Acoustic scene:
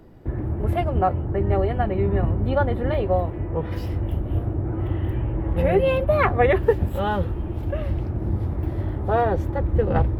car